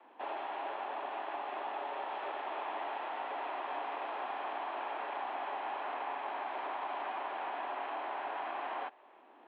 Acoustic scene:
subway station